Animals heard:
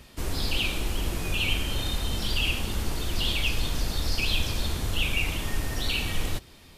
Hermit Thrush, Ovenbird, Red-eyed Vireo